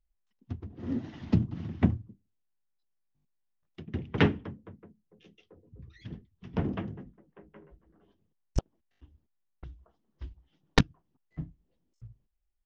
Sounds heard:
footsteps, wardrobe drawer open close